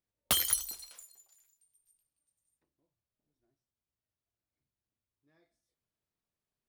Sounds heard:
shatter, glass